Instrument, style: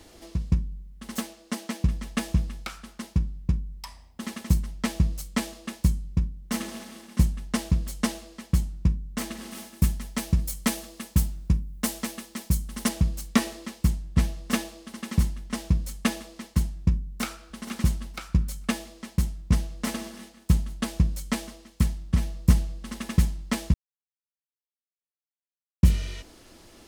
drum kit, rock